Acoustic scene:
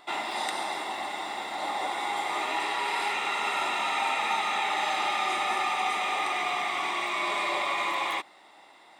subway